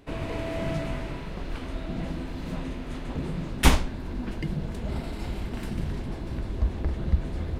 Walking through a moving train passenger wagon. Yurty - Krasnoyarsk
Moving through train corridors. Ambient in the restaurant wagon, people passing, cell phone noises from other cabins. Very distant chatter. Recorded with Tascam DR-40.
corridor, train, catter, wagon, mobile-phone, field-recording, trans-siberian